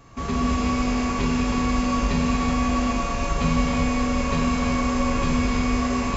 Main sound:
slide rail